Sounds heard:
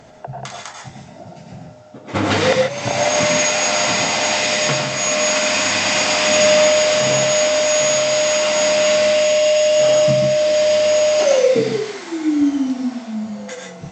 footsteps, vacuum cleaner